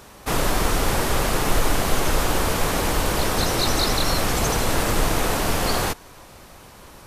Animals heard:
Dusky Flycatcher, MacGillivray's Warbler